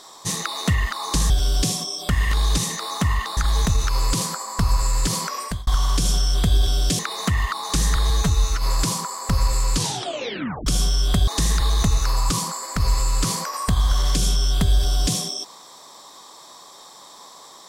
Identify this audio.
Spacetime Loop
synthetic, background, beat, loop